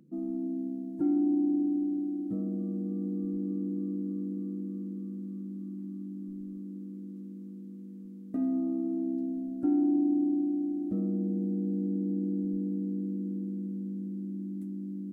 Multiple Crystal Bowl Rhythm
This simple little rhythm emerged through me in a crystal bowl session this week. 6 bowls of different notes, 2 hands, and 2 large gong strikers - pretty much all the bowls/notes vibrating at once (a sound healing journey). Captured on Zoom H4N via onboard mics, centered between the bowls, 8 feet in front, 2 feet above floor.
singing, bowls, crystal, tones, vibrations